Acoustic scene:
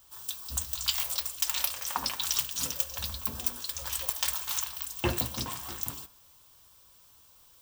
kitchen